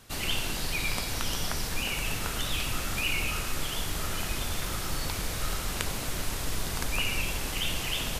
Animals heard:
American Crow, American Robin, Black-throated Blue Warbler, Hermit Thrush